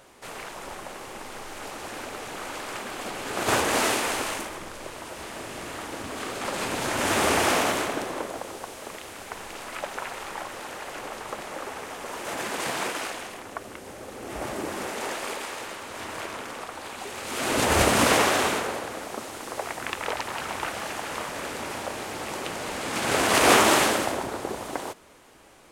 waves pebble beach frothy close1
waves pebble beach frothy close